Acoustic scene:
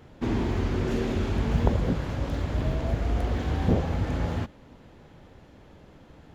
street